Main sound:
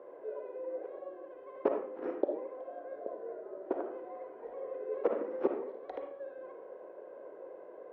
mosquito